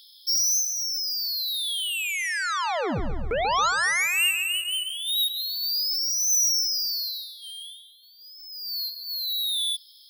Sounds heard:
musical instrument, music